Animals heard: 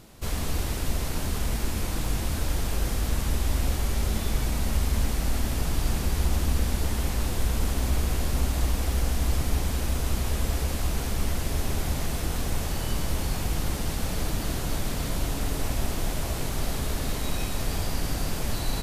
Hermit Thrush, Winter Wren